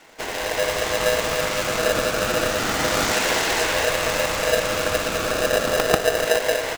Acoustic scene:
street